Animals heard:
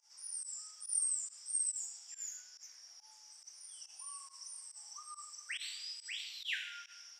Screaming Piha